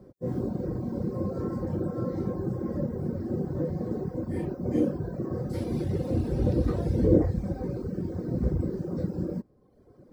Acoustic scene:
subway